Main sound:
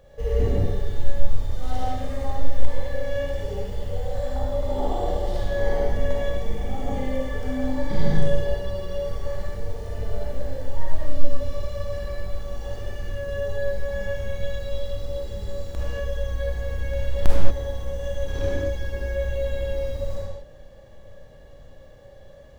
mosquito